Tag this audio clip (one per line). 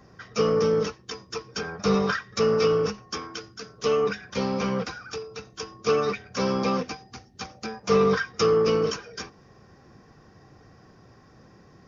acoustic-guitar
guitar-solo
gibson